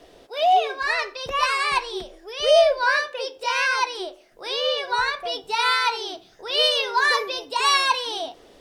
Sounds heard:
singing, human voice